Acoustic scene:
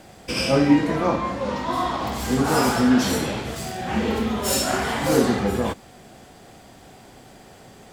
restaurant